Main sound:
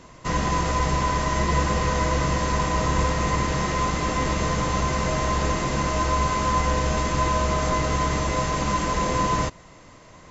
fan